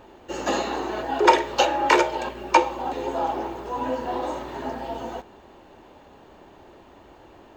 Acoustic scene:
cafe